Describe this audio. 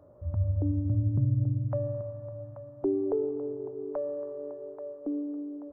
Project Nine - Time is of the Essence: Minimalist Tune
"Project Nine" is a sparse yet melodic minimalist tune that was written to be used in sequences where time is of the essence.
Thank you for listening.
APPLY THE FOLLOWING CREDIT IF THIS TRACK IS USED IN YOUR PRODUCTION:
📜 USAGE RIGHTS AND LIMITATIONS:
🎹 ABOUT THE ARTIST:
Creatively influenced by the likes of Vangelis, Jean Michel Jarre, KOTO, Laserdance, and Røyksopp, Tangerine Dream and Kraftwerk to name a few.
First and foremost, I would like to show my gratitude to you! My music would be meaningless if it weren't for you.
Take care, and I hope you enjoy this composition!
atmospheric, synth-pads, soundscape, lo-fi, synth, minimalist